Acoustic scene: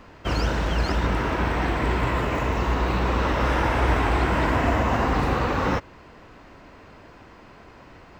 street